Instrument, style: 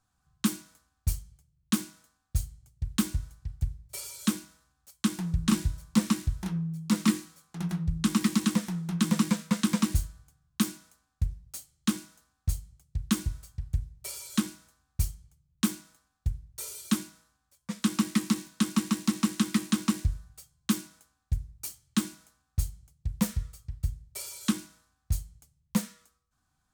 drum kit, funk